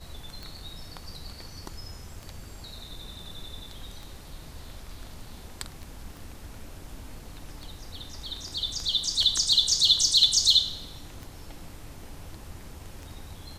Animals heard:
Brown Creeper, Ovenbird, Winter Wren